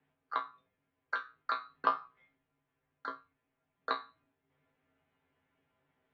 mouth sound
clap, pop, transition, mouth